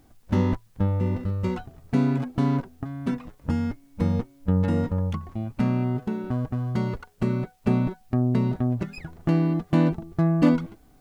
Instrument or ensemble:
acoustic guitar